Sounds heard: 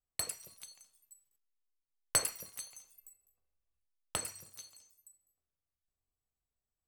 shatter, glass